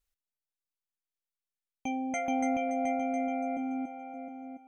Made a sound similar to th massive attack song Special Cases of of 100th window by accident using a old sampler and a sample of a chime.